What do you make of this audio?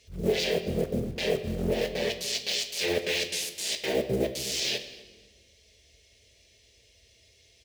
Reece bassline Mono